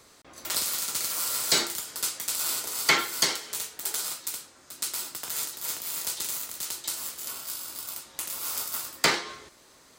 Simple welding with a few thumps of the hammer on the metal.